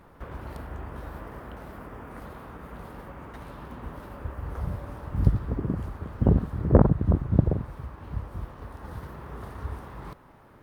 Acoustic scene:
residential area